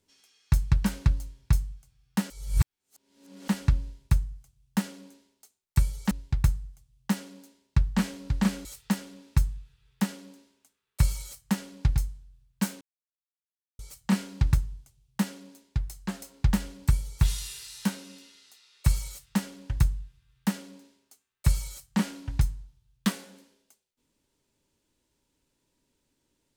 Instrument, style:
drum kit, hiphop